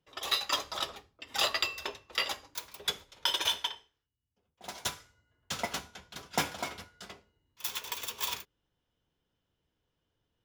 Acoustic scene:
kitchen